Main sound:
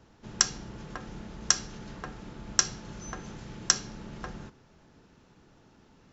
valve